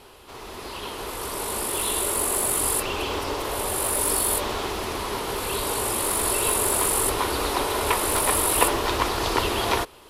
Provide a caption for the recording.
Joggers running on a gravel trail at Moraine Hills State Park in Illinois. There are ambient nature sounds like birds and crickets you could probably edit out and loop.